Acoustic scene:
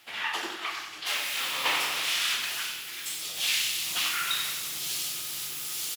restroom